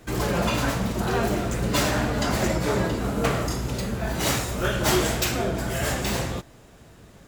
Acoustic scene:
restaurant